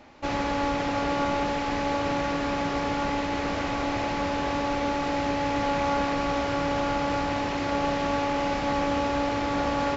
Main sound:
fan